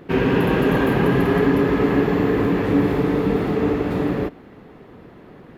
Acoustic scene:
subway station